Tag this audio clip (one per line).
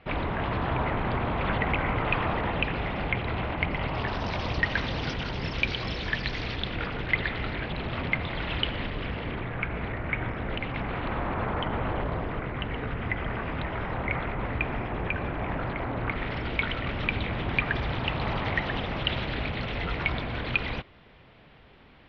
dungeon
cavern
cave
Halloween
bats
scary